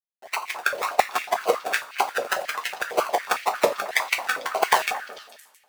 dub drums 015 overdrivedspacebrushes snare
up in space, echomania, crunchy